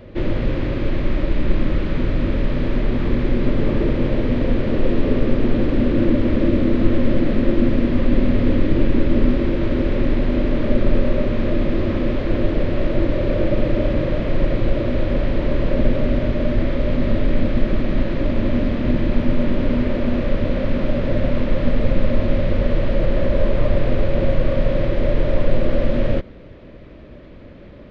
LAYERS 006 - Chrunched Church Organ Drone Pad - B0
LAYERS 006 - Chrunched Church Organ Drone Pad is an extensive multisample package containing 97 samples covering C0 till C8. The key name is included in the sample name. The sound of Chrunched Church Organ Drone Pad is mainly already in the name: an ambient organ drone sound with some interesting movement and harmonies that can be played as a PAD sound in your favourite sampler. It was created using NI Kontakt 3 as well as some soft synths (Karma Synth) within Cubase and a lot of convolution (Voxengo's Pristine Space is my favourite) and other reverbs as well as NI Spectral Delay.
organ, multisample, artificial, drone, pad, soundscape